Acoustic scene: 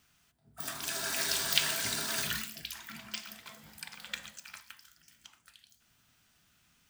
restroom